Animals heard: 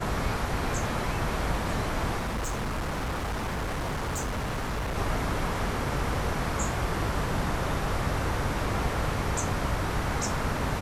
unidentified bird